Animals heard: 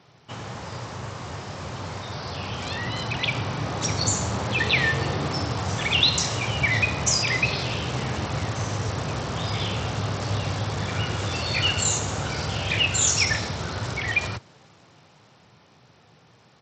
Gray Catbird